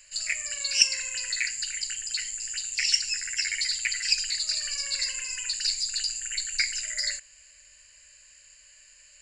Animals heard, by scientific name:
Dendropsophus minutus, Dendropsophus nanus, Leptodactylus podicipinus, Physalaemus albonotatus, Pithecopus azureus